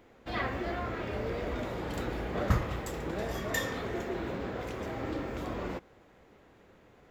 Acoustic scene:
cafe